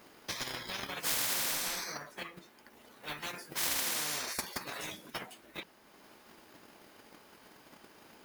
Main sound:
sigh